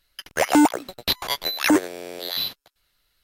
MACHINE NOISES one of a series of samples of a circuit bent Speak N Spell.